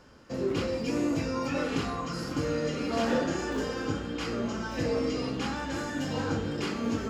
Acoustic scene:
cafe